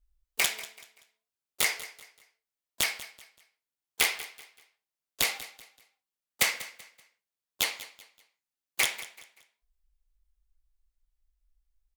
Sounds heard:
finger snapping, hands